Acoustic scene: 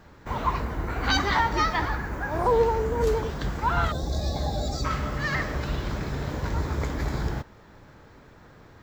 park